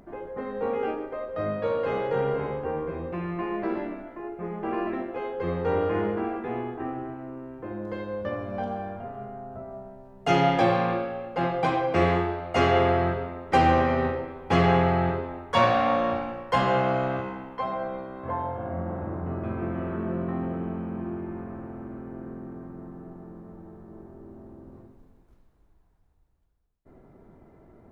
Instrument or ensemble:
solo piano